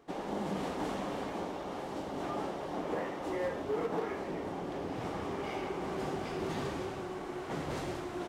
IN Train door speech Dorogozhychi-Lukjanivska
Sound recording from Kiev metro: trip in train from station "Dorogozhychi" to "Lukjanivska" with stops on them.
field-recording, in-train, kyiv, metro, train, transport, voice